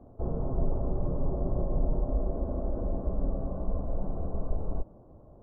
creepy spaceship 02
Hard to describe exactly what the noise is, but I picture an alien spaceship blasting off. A variation of creepy_spaceship_01
Found in old recordings. Most likely a granular stretch of a noise recorded in soundbooth. Judging by L/R split was recorded in stereo with a pair of Apex condenser mics.
low-pitch, sci-fi, spaceship, takeoff